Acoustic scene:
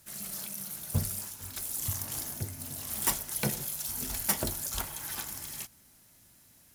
kitchen